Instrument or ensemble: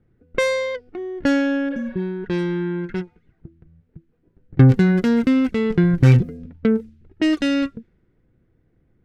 acoustic guitar